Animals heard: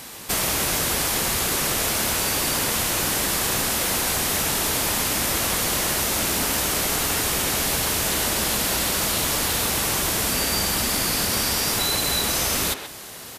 Black-throated Green Warbler, Ovenbird